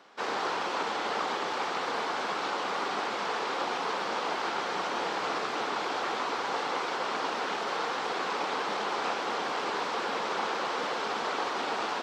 Waterfall Kauai
A small waterfall Poipu south island Kauai Hawaii